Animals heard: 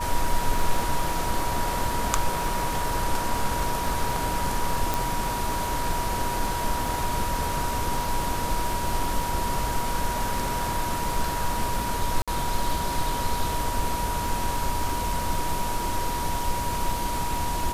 Ovenbird